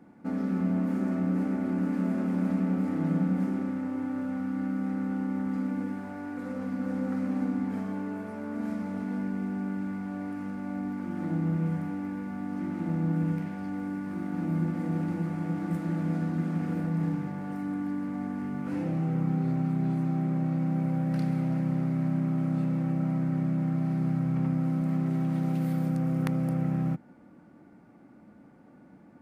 Loreta Organ
Live-recorded Organ performance in Loreta Prague Castle.
musician, music, organist, live-music, church, live, live-recording, organ, live-performance, performing